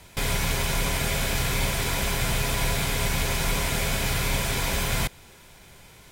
Created using spectral freezing max patch. Some may have pops and clicks or audible looping but shouldn't be hard to fix.
Soundscape, Atmospheric, Sound-Effect, Perpetual, Freeze, Everlasting, Still, Background